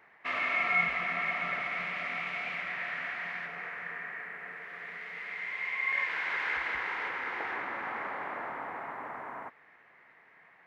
looming Abyss
recorded from one of my synths...
ambiance, ambience, ambient, atmo, atmos, atmosphere, atmospheric, background, background-sound, general-noise, phantom, soundscape, Synth, white-noise